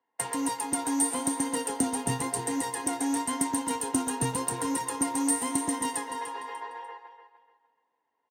video game 6
Trancy repetitive section of track.
repetitive, loop, non-sample, epic, free, original, music, griffin, track, electronic, trance, tune, danny, tv